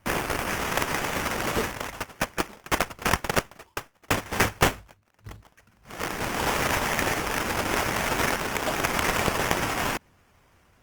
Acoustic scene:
kitchen